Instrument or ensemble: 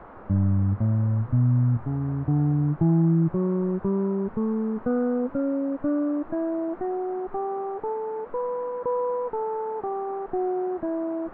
electric guitar